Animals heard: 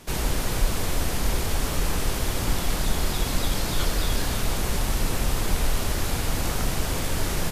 Ovenbird